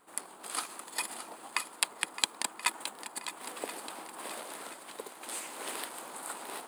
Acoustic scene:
street